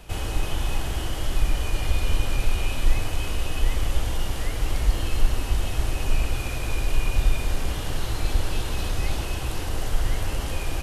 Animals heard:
Northern Cardinal, Tufted Titmouse